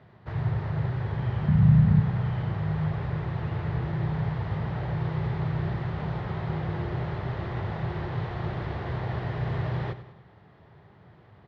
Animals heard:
Blue Jay